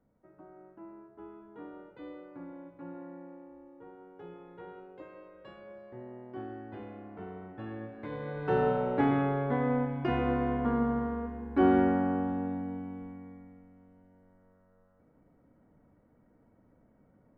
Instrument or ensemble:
solo piano